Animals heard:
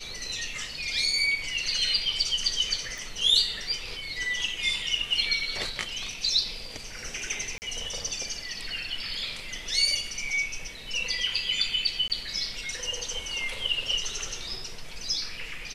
Apapane, Hawaii Creeper, Iiwi, Omao, Warbling White-eye